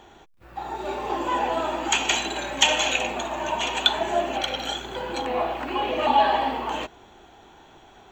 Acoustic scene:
cafe